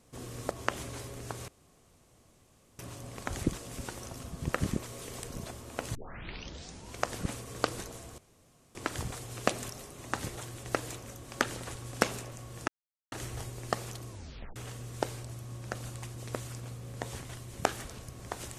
The sound of footsteps walking up and down a hallway. Perfect for a horror film if you prefer.
Recorded with an Android MyTouch 4G LG-C800.